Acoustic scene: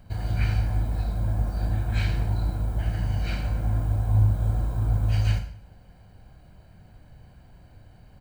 park